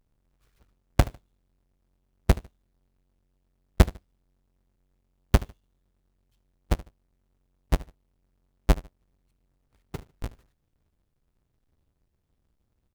basketball catch
Catching basketball sound recorded with H5 Zoom with NTG-3 mic.